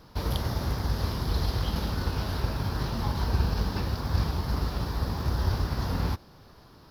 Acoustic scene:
park